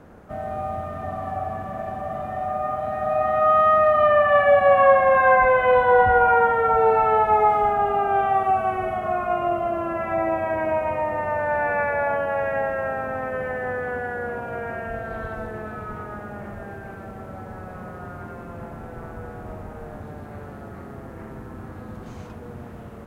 This Tornado warning siren is enough to scare you. Although the recording doesn't have the cleanest start it runs long enough until the siren fades off to be a good sample.